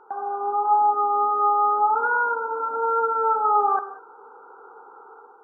mystical singing 1
scifi, mystical, siren, singing, processed, fantasy